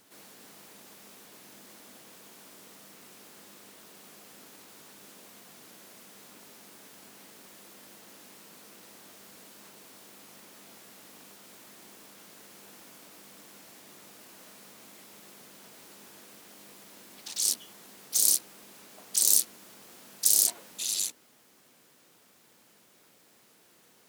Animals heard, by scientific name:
Chorthippus brunneus